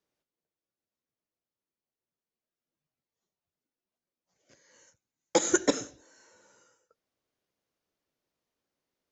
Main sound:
cough